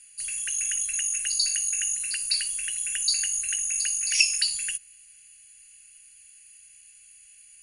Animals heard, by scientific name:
Dendropsophus minutus, Dendropsophus nanus, Leptodactylus podicipinus